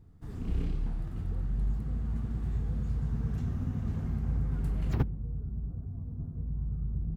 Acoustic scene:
bus